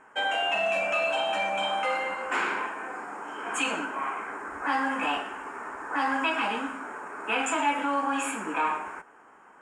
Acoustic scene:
subway station